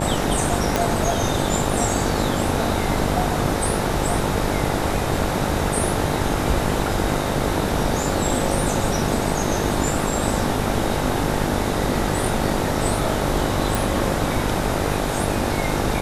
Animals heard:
Steely-vented Hummingbird, Yellow-backed Oriole